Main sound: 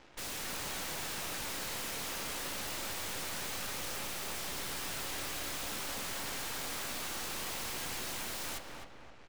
fan